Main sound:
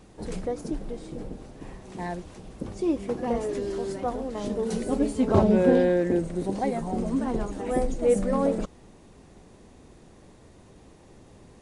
speech